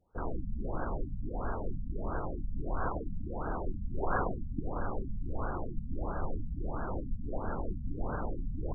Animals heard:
Eastern Chipmunk